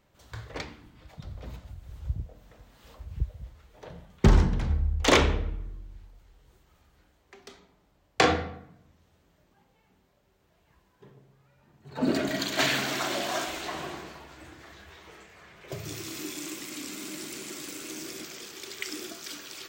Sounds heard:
door open close, footsteps, running water, toilet flushing